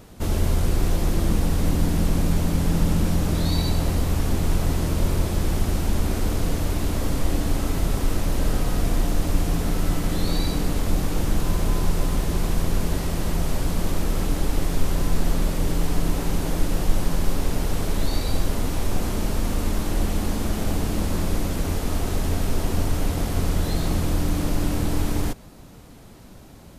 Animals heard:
Hermit Thrush